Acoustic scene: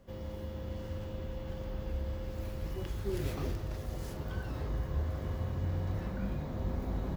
bus